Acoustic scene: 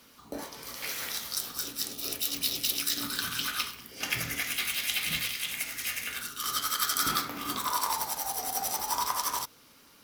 restroom